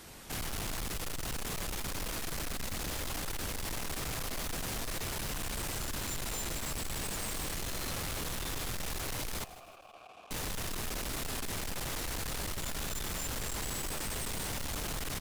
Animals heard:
Golden-crowned Kinglet, Mountain Chickadee